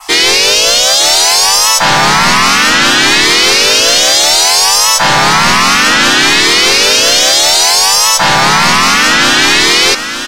WARP sound
Warp Type sound made with beepbox,